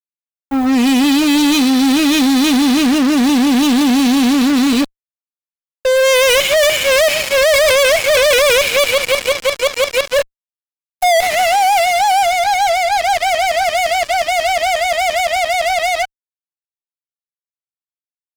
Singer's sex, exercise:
female, long tones